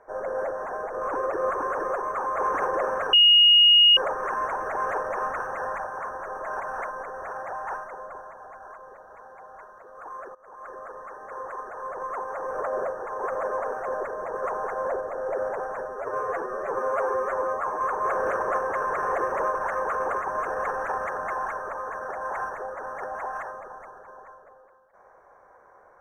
Designed Sci-Fi Atmospheres - Harmonic - 015
A collection of free sounds from the sound library "Designed Atmospheres".
electricity, spaceship, soundscape, sci-fi, pad, fx, power, sfx, drone, noise, transition, effect, processed, ambience